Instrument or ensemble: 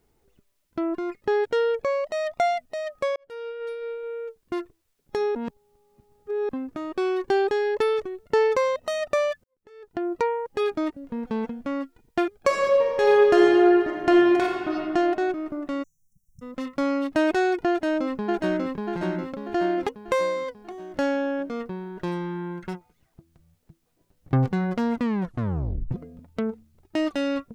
acoustic guitar